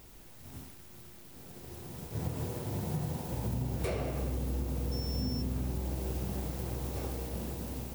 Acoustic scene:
elevator